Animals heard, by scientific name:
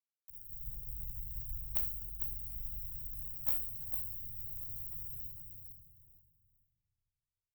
Eupholidoptera schmidti